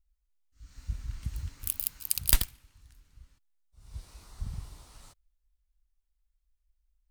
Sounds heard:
crack, wood